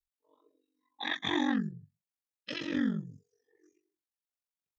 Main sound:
throat clearing